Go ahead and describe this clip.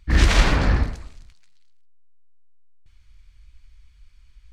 Impact 4 full
An impact explosion on a metal surface
bang, bomb, boom, detonate, explode, explosion, explosive, tnt